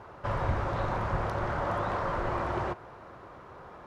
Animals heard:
Northern Cardinal